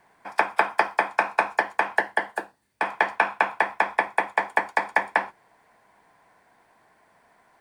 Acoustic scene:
kitchen